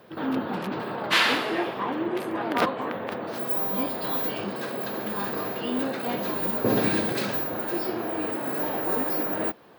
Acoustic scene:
bus